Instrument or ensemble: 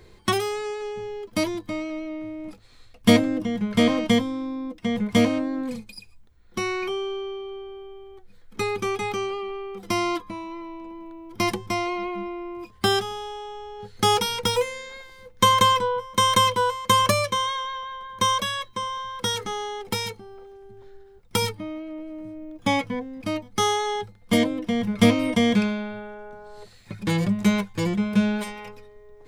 acoustic guitar